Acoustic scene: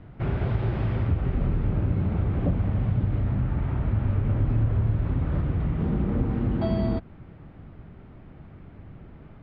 bus